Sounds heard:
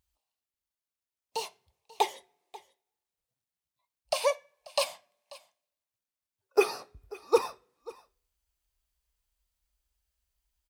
cough, respiratory sounds